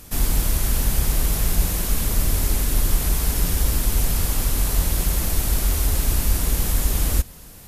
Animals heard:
Blackburnian Warbler